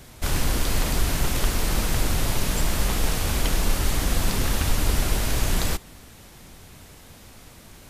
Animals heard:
Black-and-white Warbler